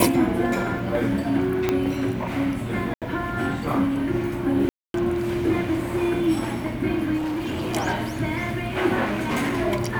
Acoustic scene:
restaurant